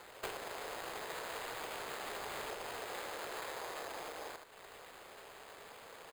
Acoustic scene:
street